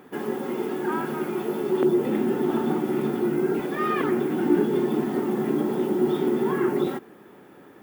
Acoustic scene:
park